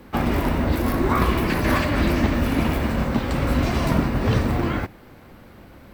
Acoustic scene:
park